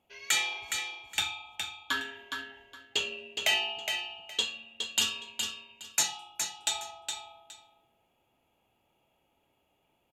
Hitting saucepans of different sizes with a wooden spoon. Raw audio, no edits. May be background noise.